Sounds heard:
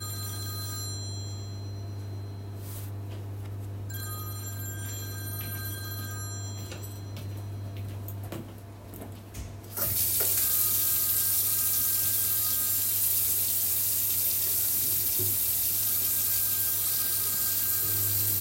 footsteps, microwave, phone ringing, running water